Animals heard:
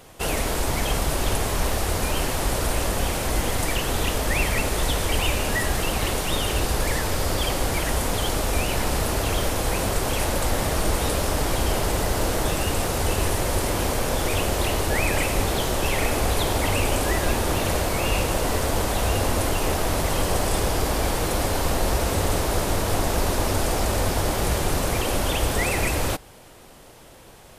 Black-headed Grosbeak